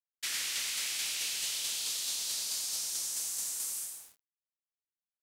This is a loud noise riser I created using Harmor
noise, sweep, buildup, white, loud, uplifter, riser